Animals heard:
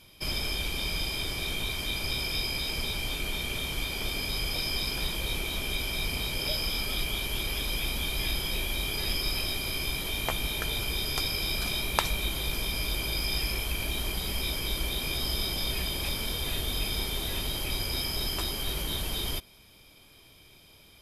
unidentified bird